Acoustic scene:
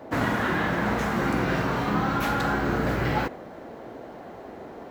cafe